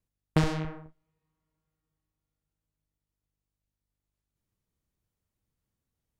seq-sawbass mfb synth - Velo127 - 051 - d#2
A sawbass sound recorded from the mfb synth. Very useful for stepsequencing but not only. Velocity is 127.